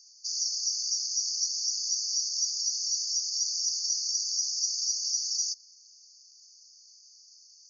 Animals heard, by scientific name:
Anaxipha tinnulenta